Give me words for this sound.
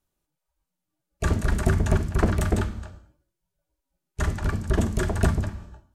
pound door
urgent door pounding, with the knocker on both sides of the door with the mic in a stationary location.
close, door, knock, pounding, urgent, wood, wooden